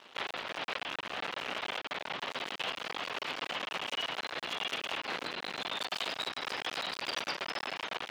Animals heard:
Blackburnian Warbler, Hermit Thrush, Red-eyed Vireo, Winter Wren